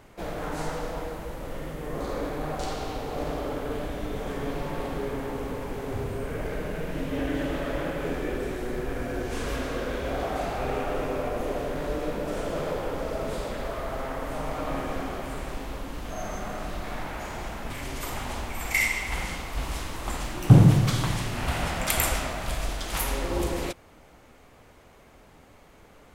03.11.11: about 14.20. ambience of the one of corridors in the Cultural Center Castle in Poznan. echoizing sound of steps.